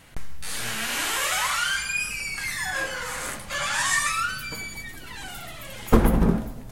Squeaky Bathroom Door
This is the bathroom door from the EDD, it was so squeaky. Recorded with iPhone 8.
opening, squeaking, door, squeaky, squeak, creaky, open, close